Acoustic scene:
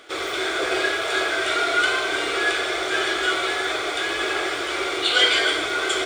subway